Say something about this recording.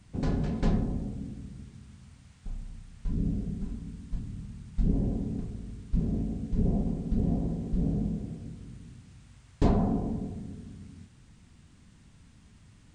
Tapping metal cake tin (slow)
Tapping a metal cake tin with finger
metal, cake, impact, tapping, tin